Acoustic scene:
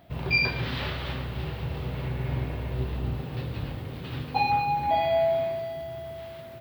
elevator